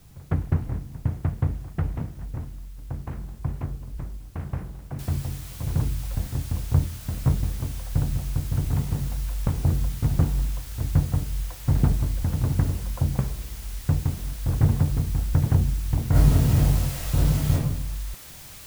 War Drums 5
Keyboard improve processed through virtual synthesizer as ethnic drums.
drum-loop, drums, ethnic, improvised, percussion, percussion-loop, percussive, synth, synthesizer, war